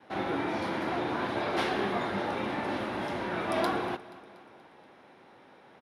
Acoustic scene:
crowded indoor